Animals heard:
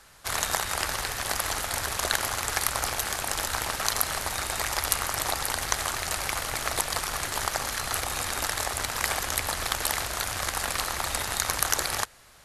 Black-capped Chickadee